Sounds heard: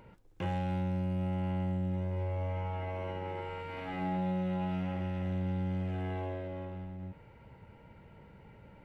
bowed string instrument, musical instrument, music